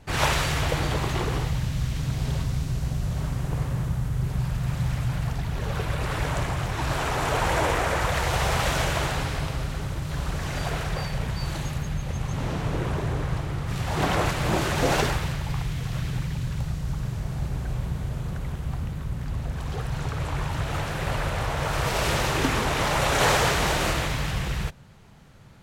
Fishing Pier 01
24_48-Stereo-Recording at a local fishing pier. Unfortunately there were some boats on the water and cars on the road; so you can hear both.
ambiance, ambience, atmosphere, beach, bird, dock, field-recording, fish, nature, ocean, pier, water, waves